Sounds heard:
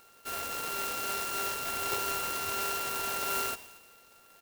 vacuum cleaner